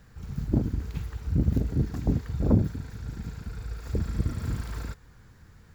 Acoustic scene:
residential area